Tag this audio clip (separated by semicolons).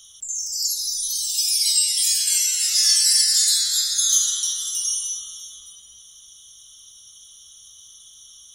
chimes; glissando; orchestral; percussion; wind-chimes; windchimes